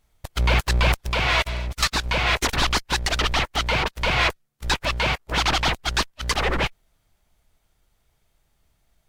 93bpm jackgarrison scratch dubs1
Here is a scratch track for taking apart and adding to an audio composition. The actual sample is 'HUAH!' It sounds like a crash sample.